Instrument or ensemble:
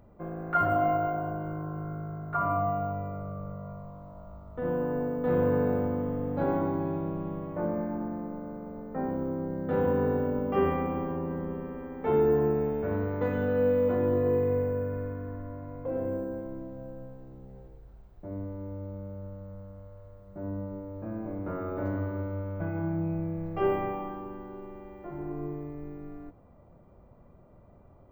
solo piano